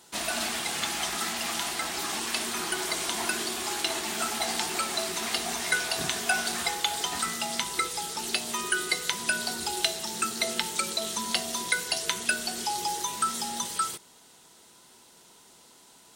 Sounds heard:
phone ringing, running water, toilet flushing